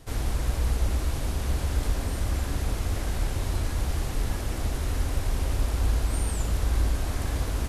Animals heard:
unidentified bird